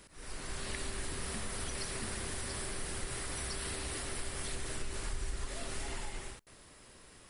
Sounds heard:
bird, wild animals, animal